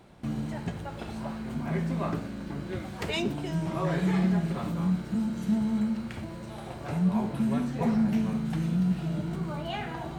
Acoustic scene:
crowded indoor